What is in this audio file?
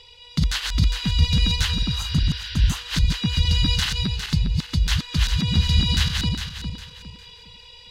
8bit110bpm-60
The 8 Bit Gamer collection is a fun chip tune like collection of comptuer generated sound organized into loops
110, 8, 8bit, bit, bpm, com, loop